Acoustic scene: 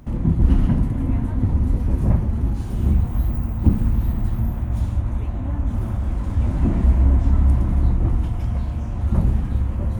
bus